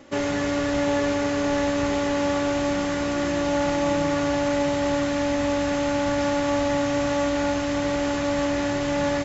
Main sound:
fan